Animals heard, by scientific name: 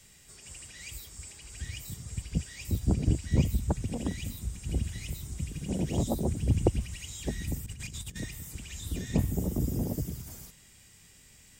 Meimuna opalifera